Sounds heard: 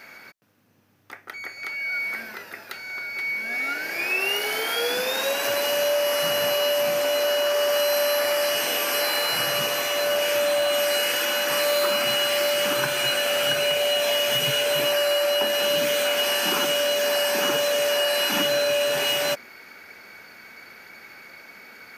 vacuum cleaner